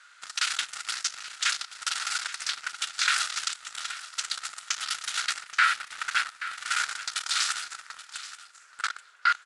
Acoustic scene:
restroom